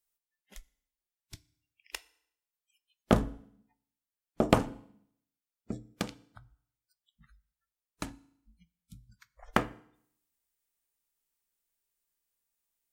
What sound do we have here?
Bouger truc - denoisé
Playing with my phone to imitate the sound of someone playing or analyzing a thing.
Recorded with a Zoom H2N - denoised with audacity